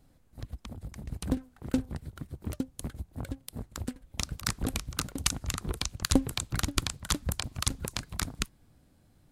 soundscape SGFR maxence et miguel
first soundscape made by pupils from Saint-Guinoux
saint-guinoux, soundscape, cityrings, france